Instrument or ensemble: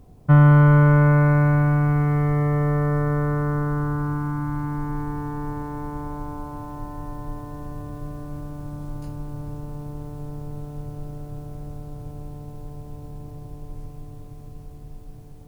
grand piano